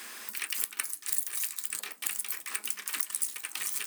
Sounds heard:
keyboard typing, keychain, phone ringing